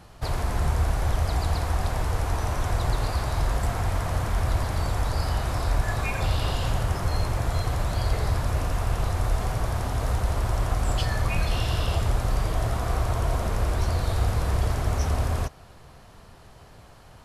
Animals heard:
American Goldfinch, Black-capped Chickadee, Blue Jay, Eastern Phoebe, Red-winged Blackbird